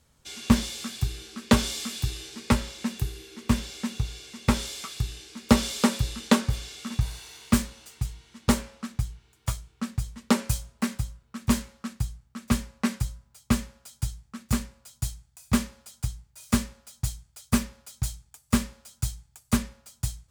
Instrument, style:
drum kit, rock